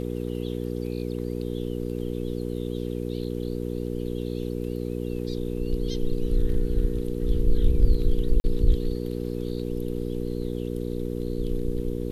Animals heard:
Erckel's Francolin, Eurasian Skylark, Hawaii Amakihi